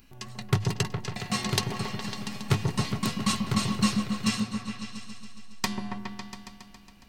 ragga percussion, just like the name. how ironic!
reggea, dub, percs, percussion, ragga